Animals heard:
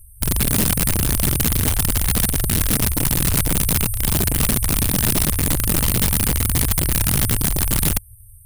Black-headed Grosbeak, Hermit Warbler